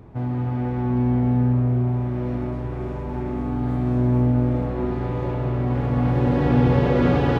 Suspense Orchestra Cluster. Key: Bm, 120 BPM